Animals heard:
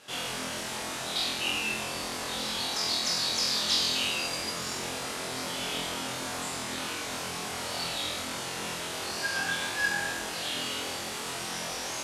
Black-throated Green Warbler, Blue Jay, Ovenbird, Red-eyed Vireo, Scarlet Tanager